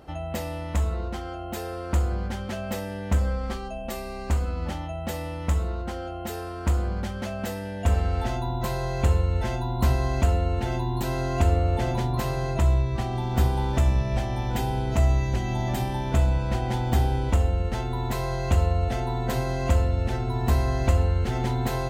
A short jingle made in Studio One with stock instruments. If you get to use it, I'd love to see the end product.
loop, melody, waltz, loopable, music-box, soft, melancholic, tune, game, music, accordion, free, nice, jingle